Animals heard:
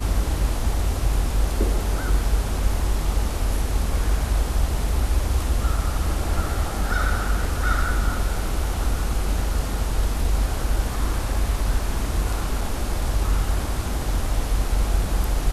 American Crow